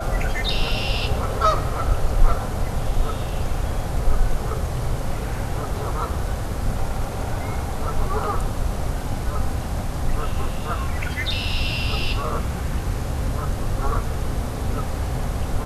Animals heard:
Canada Goose, Red-winged Blackbird